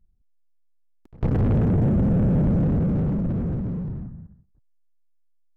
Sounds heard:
boom, explosion